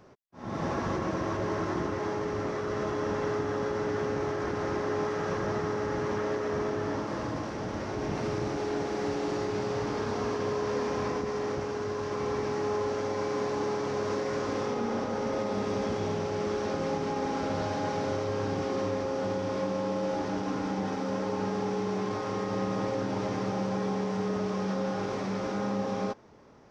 Ship Crane
This recording made with my mobile's mic. It was recorded inside the crane of a ship.
Field, Greece, Port, Recording, Ships